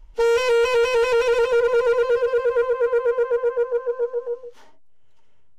TS tone trill bb3
jazz, sampled-instruments, sax, saxophone, tenor-sax, vst, woodwind